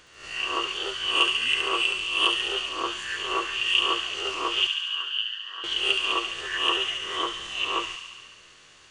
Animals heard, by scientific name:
Boana faber, Elachistocleis bicolor, Leptodactylus latrans, Physalaemus cuvieri, Scinax perereca, Sphaenorhynchus surdus